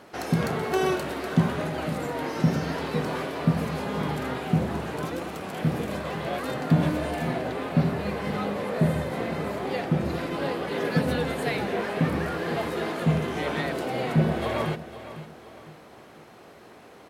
Distant marching band
Crowd noise during a parade with a marching band drumming in the distance.